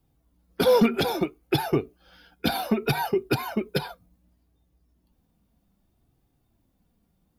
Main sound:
cough